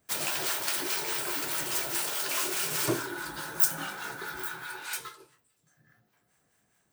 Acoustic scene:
restroom